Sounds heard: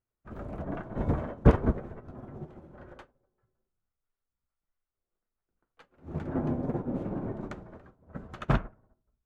sliding door, door, domestic sounds and home sounds